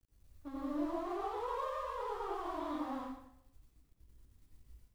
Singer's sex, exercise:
female, scales